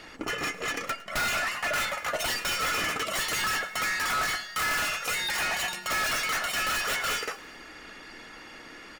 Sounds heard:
dishes and pots and pans, domestic sounds and home sounds